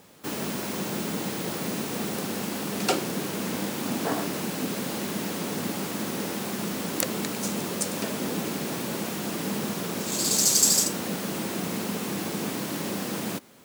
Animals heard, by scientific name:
Chorthippus eisentrauti